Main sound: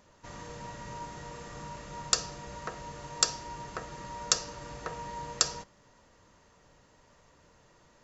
valve